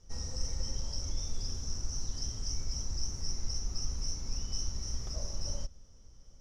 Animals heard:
Black-faced Antthrush, Bluish-fronted Jacamar, Piratic Flycatcher, unidentified bird